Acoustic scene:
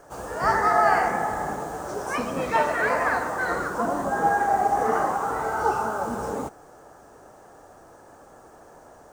park